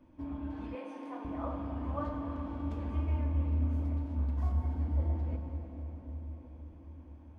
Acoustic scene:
subway